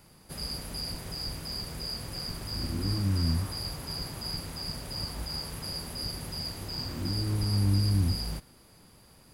snore snoring night ambient crickets bugs white noise
ambient, bugs, crickets, night, noise, snore, snoring, white